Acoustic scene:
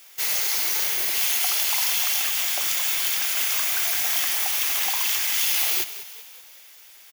restroom